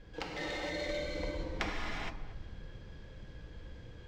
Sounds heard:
thump and thud